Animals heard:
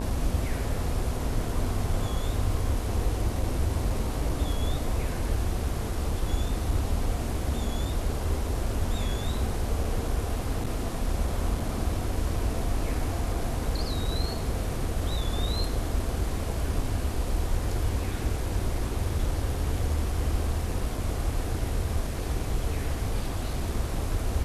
Eastern Wood-Pewee, Veery